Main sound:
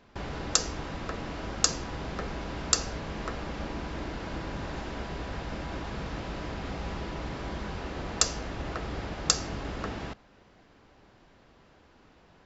valve